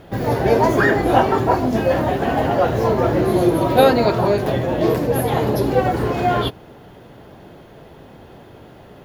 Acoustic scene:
crowded indoor